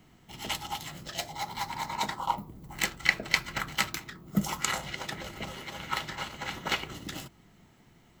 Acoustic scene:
restroom